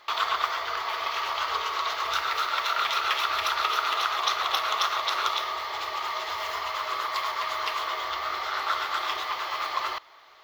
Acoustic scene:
restroom